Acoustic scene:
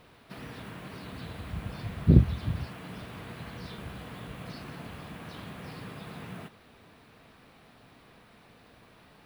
park